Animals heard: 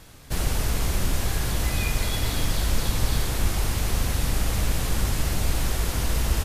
Hermit Thrush, Ovenbird